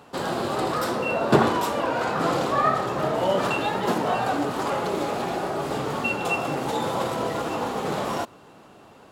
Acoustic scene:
crowded indoor